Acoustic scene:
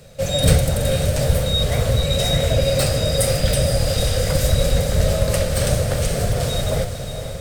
subway station